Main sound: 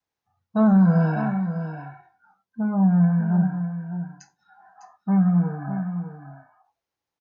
sigh